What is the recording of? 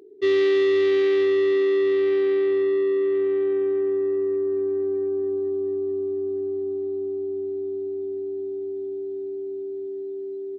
Dist Chr D&G strs 12th up
Fretted 12th fret on both the D (4th) string and the G (3rd) string. Up strum.
chords, distorted, distorted-guitar, distortion, guitar, guitar-chords, lead, lead-guitar